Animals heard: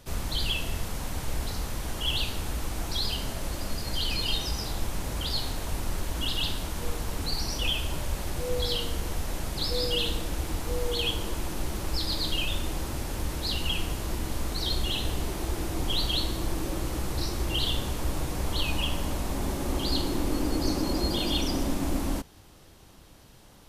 Mourning Dove, Red-eyed Vireo, Yellow-rumped Warbler